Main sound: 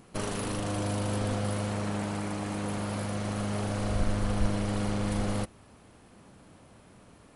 lawn mower